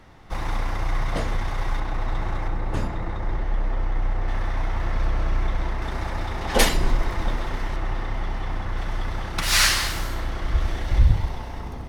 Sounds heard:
truck, motor vehicle (road), vehicle